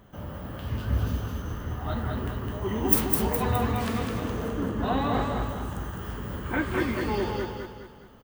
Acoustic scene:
park